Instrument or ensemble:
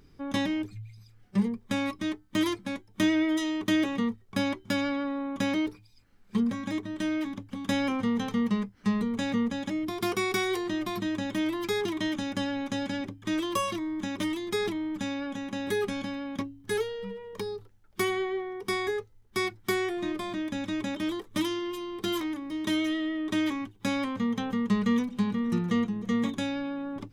acoustic guitar